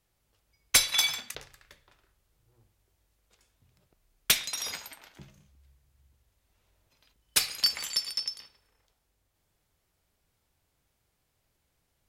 Astioita rikki / Cups, plates, small porcelain objects fall and break on the floor, splinters tinkle
Pieniä posliiniastioita, kuppeja, lautasia, putoaa ja rikkoutuu lattialle, sirpaleiden helinää.
Äänitetty / Rec: Analoginen nauha / Analog tape
Paikka/Place: Yle / Finland / Tehostearkisto, studio / Soundfx archive studio
Aika/Date: 1973
Astiat, China, Cup, Fall, Field-Recording, Finland, Finnish-Broadcasting-Company, Posliini, Pudota, Rikkoutua, Soundfx, Yleisradio